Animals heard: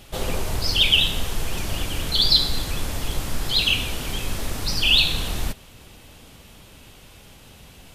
Red-eyed Vireo